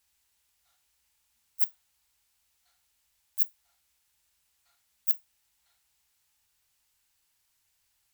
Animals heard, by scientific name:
Phaneroptera falcata